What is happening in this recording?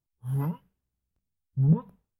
a dude with bad nausea
nausea, vomit, throw-up